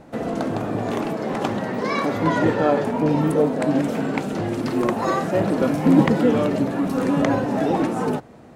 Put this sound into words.
ljubljana musicians1
Musicians playing near the Butcher's bridge in Ljubljana. Spetember 2012.
Ljubljana, musicians